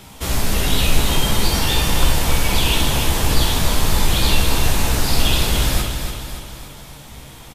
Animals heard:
Hermit Thrush, Red-eyed Vireo, Yellow-bellied Sapsucker